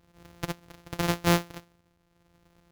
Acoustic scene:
kitchen